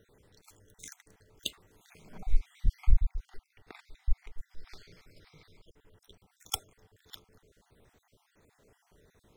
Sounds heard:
chewing and mastication